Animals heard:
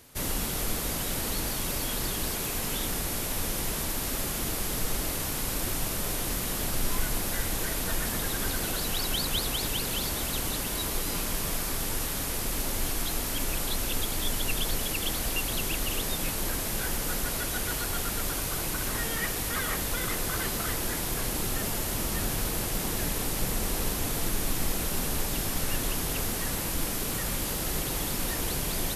Erckel's Francolin, Hawaii Amakihi, House Finch